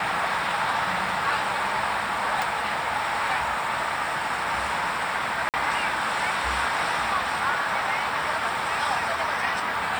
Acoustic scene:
street